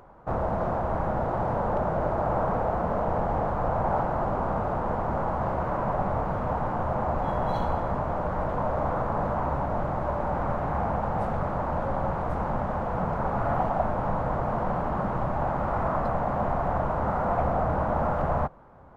skyline highway traffic distant far or nearby haze from campground with distant truck engine breaks and indistinct campground activity
skyline, highway, traffic, haze, far, campground, distant